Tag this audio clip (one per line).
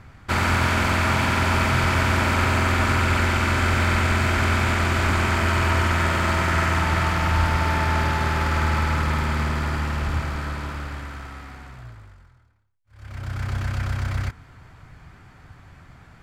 aaa
diesel
vw
car